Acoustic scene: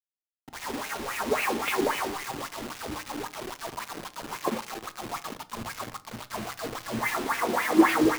street